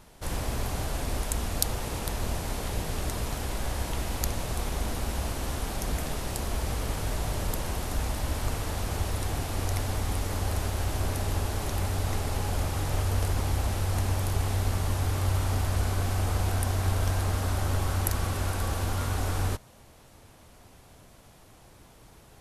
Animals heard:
Canada Goose